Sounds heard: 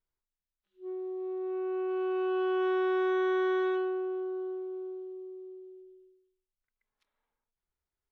wind instrument and woodwind instrument, musical instrument, music